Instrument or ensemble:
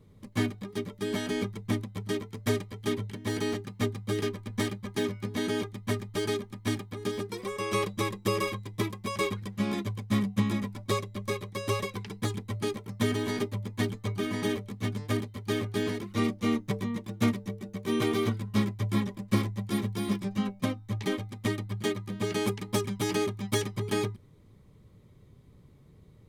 acoustic guitar